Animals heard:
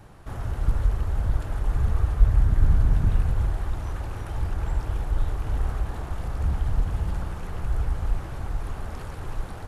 Song Sparrow